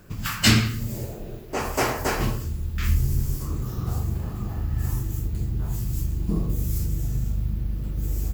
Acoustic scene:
elevator